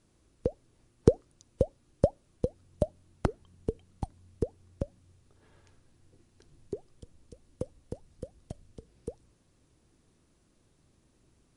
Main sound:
drip